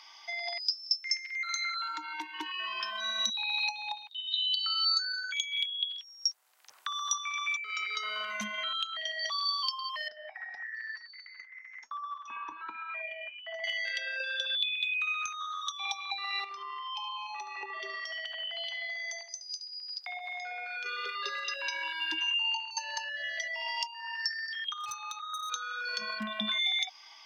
sci fi RING
Old-school computer working on oldschool spaceship. The sound can be also used as cell phone ring. The sound is made on Nord Lead Modular.